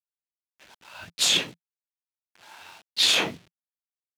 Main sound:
sneeze